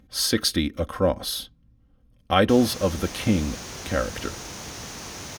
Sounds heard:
male speech and man speaking, speech, human voice